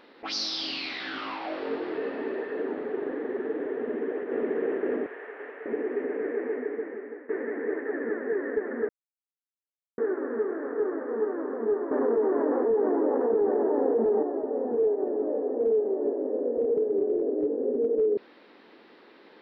Sireny Thing
effect, sound